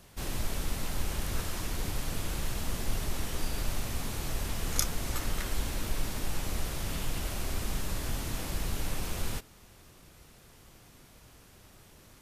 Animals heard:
Black-throated Green Warbler